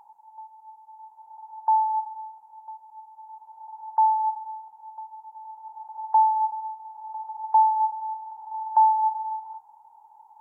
Sonar [5ch]
A sine wave with a reverb and delay, with a reverse-reverb underneath.
This time with five channels for, hopefully, more depth.
surround, underwater